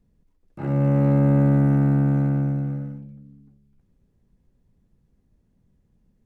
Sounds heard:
bowed string instrument, musical instrument, music